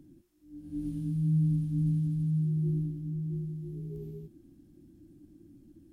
Common Disorder
Sine waves generated with a 3x OSC.
Re-recorded on a higher volume.
Fx: echo and ASIO driver bugs.
disorder, dark, black, sub, cavernous, odds, field, ambient, common, cavern, recording, bass, osc, fx